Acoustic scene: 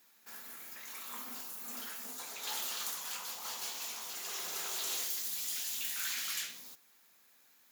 restroom